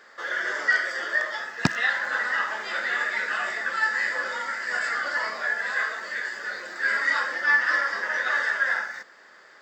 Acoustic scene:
crowded indoor